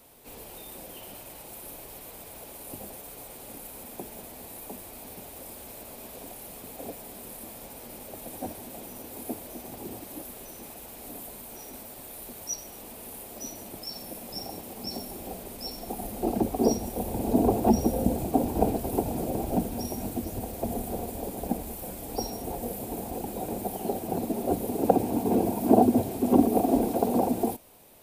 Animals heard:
Cinnamon-chested Bee-eater, Waller's Starling